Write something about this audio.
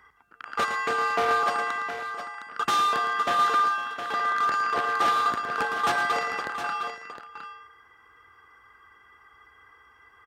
All visitors to China use to buy those pair of elegant balls to keep in your hands and move in a way to cause relaxation. These balls have built in clocks of some kind, and they bell as soon as you move the balls